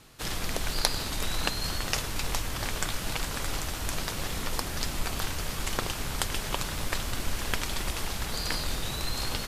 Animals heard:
Eastern Wood pewee